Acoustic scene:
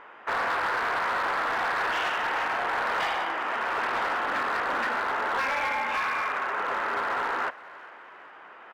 elevator